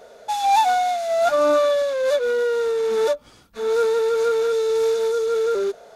Ney Melody 09
arab, loop, ney, oriental, oud, sample, song, sound, trke